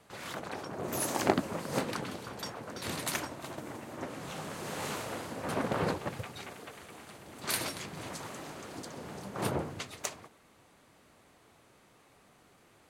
Sailing Ambience - Low Wind
Soundscape recording during a sailing trip. In this example, the wind was low so the sail was rarely full and instead flops lazily from side to side. This was the focus of this recording but of course a range of other sounds - waves, creaks, clanks - are heard also.
This was recorded using a Rode NT4 (in a Rycote WS4 blimp) into a Sony PCMD50 in 2007. I was lying on my back with my head against the mainmast and the microphone pointing up in the direction of the mainmast to try and capture the left-right movement of the sail's boom in the stereo image.
The boat's name is Rún na Mara which translates from Irish to 'Secret of the Sea'. The recording was made somewhere along the west coast of Scotland.
boat, rigging, sea